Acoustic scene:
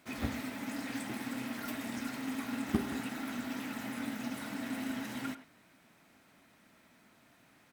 kitchen